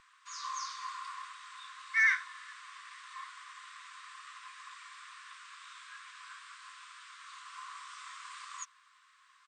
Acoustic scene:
park